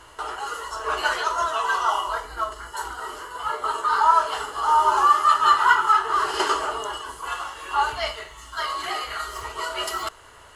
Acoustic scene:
crowded indoor